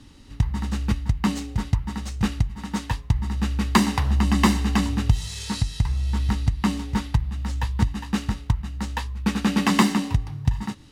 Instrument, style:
drum kit, latin